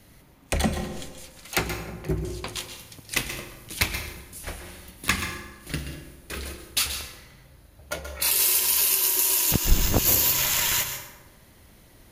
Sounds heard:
door open close, footsteps, running water